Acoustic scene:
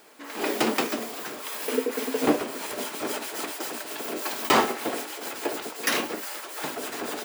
kitchen